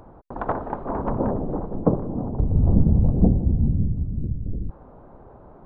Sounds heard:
thunder, thunderstorm